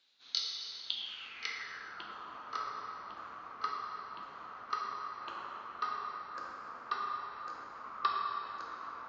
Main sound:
valve